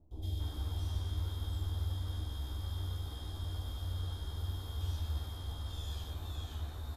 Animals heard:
Gray Catbird